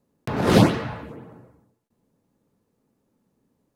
RAYO LASER
disparo, rayo, laser